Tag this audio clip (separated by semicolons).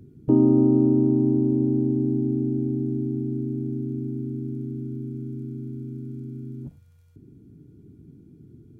cminor; c; rhodes; chord; jazz